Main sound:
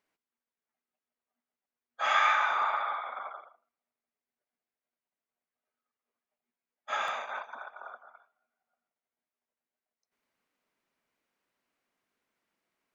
sigh